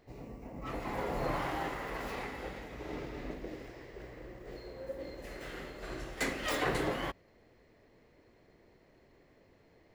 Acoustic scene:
elevator